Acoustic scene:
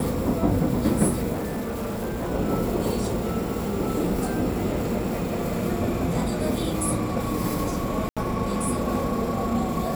subway